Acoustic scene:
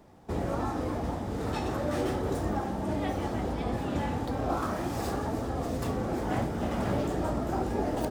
crowded indoor